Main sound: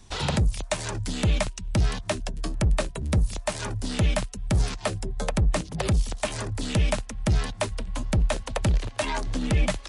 drums